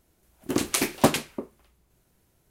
A body falling to a wood floor, natural reverberation present.